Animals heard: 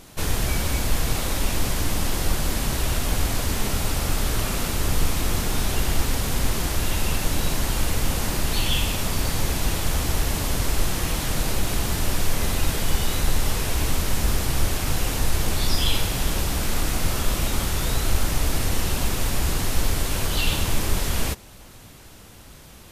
Eastern Wood pewee, Hermit Thrush, Red-eyed Vireo